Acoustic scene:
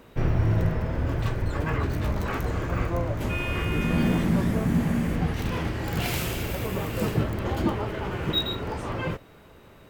bus